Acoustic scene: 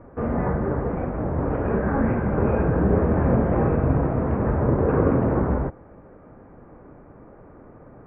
subway station